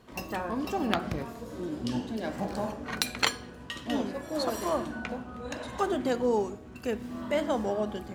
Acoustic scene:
restaurant